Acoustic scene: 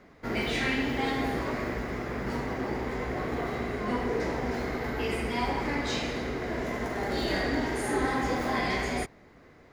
subway station